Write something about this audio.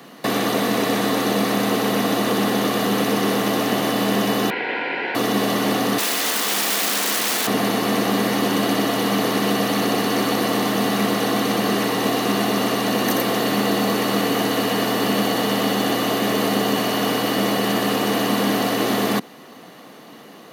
The sound of one of my computers fans and stuff.